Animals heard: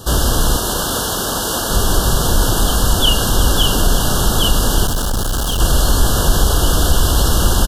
American Robin